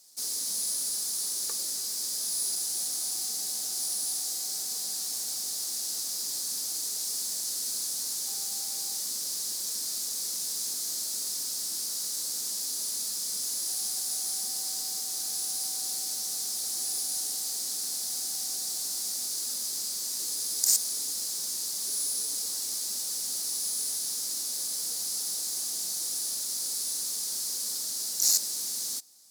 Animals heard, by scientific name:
Pseudosubria bispinosa